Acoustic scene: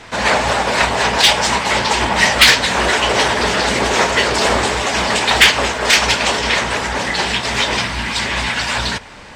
restroom